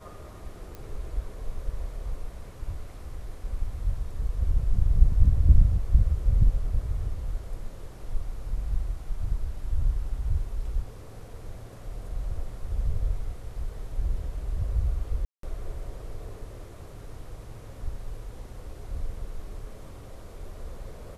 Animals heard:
Canada Goose